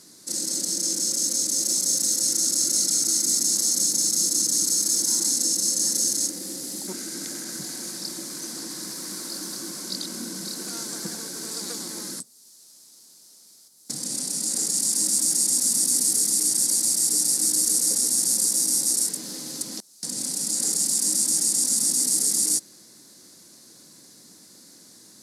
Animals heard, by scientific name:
Gomphocerippus rufus